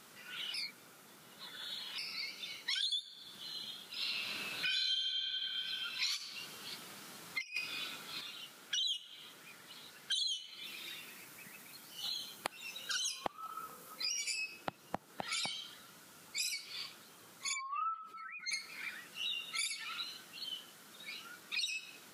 A sound of bird tweets and chirps.